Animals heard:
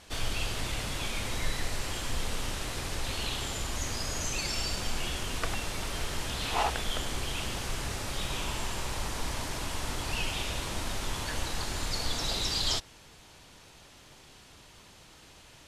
Brown Creeper, Eastern Wood pewee, Ovenbird, Red-eyed Vireo